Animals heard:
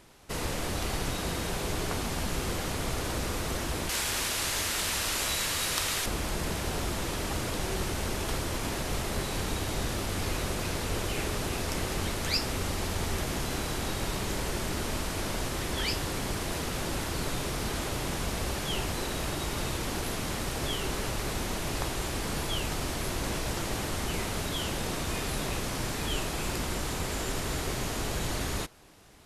Azara's Spinetail